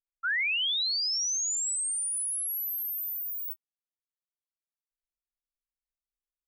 0Hz to 22500kHz in 5 seconds
Sine wave sweep from 0 Hertz to 22.5 kilohertz generated in Audacity.